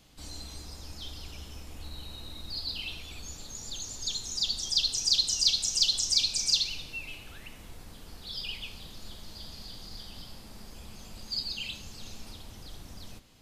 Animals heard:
Black-and-white Warbler, Ovenbird, Red-eyed Vireo, Rose-breasted Grosbeak, Tennessee Warbler, Winter Wren